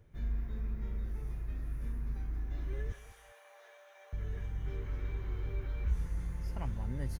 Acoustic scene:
car